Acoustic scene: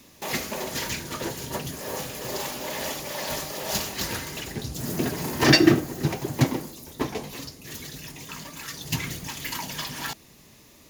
kitchen